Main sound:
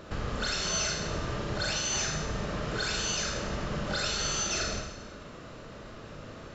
slide rail